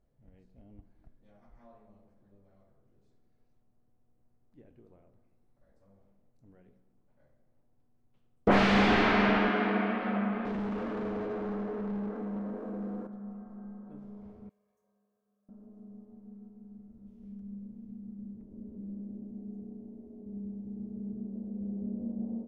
live Orchestral gong
field-recording, gong, music, percussion